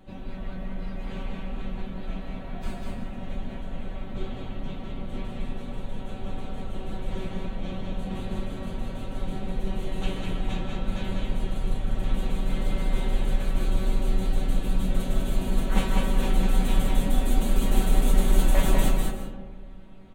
Diesel shunter passing by. Kazansky Railway Station. Moscow, 8 October 2021. Around 7.30 PM
Diesel shunter passing by. Kazansky Railway Station. Moscow, 8 October 2021
train, rail, trains, shunter, rail-road, railroad, binaural